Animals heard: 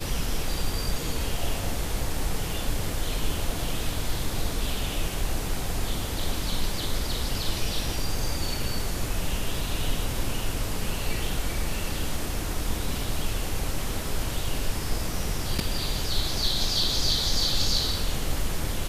Black-throated Green Warbler, Ovenbird, Red-eyed Vireo